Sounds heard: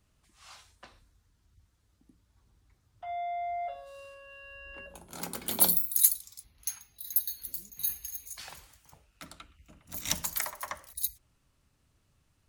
bell ringing, door open close, footsteps, keychain